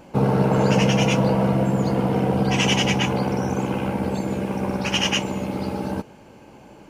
An airplane fades in, and as it gets closer a Magpie starts calling, frightened/inspired by the roaring of the engine. Over the fading out of the plane you can hear the magpie still calling, bird chirps, moos, and in general ambiance of marshes in a summer morning. Mic was a Sennheiser ME62 on a K6 system.